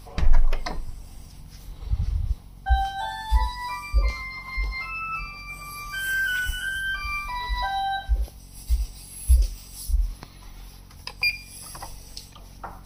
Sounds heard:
bell ringing, door open close, footsteps